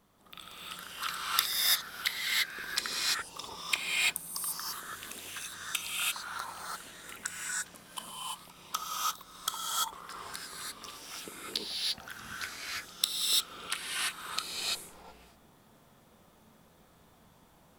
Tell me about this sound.
chewing gum
chewing on gum